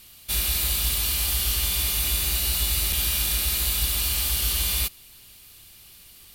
Created using spectral freezing max patch. Some may have pops and clicks or audible looping but shouldn't be hard to fix.
Sound-Effect, Soundscape, Background, Perpetual, Still, Everlasting, Freeze, Atmospheric